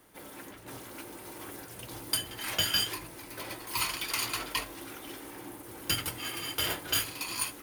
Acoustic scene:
kitchen